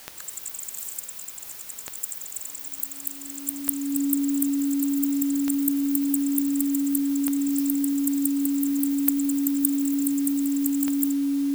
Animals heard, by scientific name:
Decticus albifrons